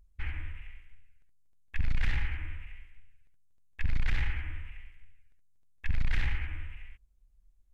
mobile suit1
game, large, machine, machinery, robotic, science-fiction, sci-fi